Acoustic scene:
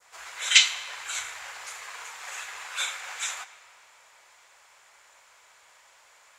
restroom